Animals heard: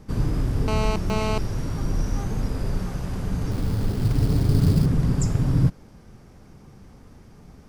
Rufous-capped Warbler